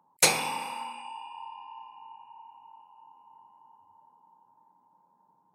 Bar heater 2
Single hit on a bar heater recorded onto HI-MD with an AT822 mic and lightly processed.
bar-heater, bong, clang, hit, metallic, ring